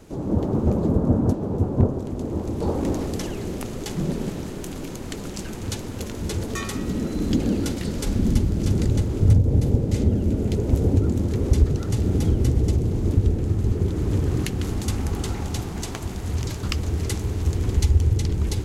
br Woodsy Ambiance3
Colorado Mountains at 10,000 ft: Crows, Hummingbirds, thunder, storms. MORE THUNDER.
thunder, hummingbirds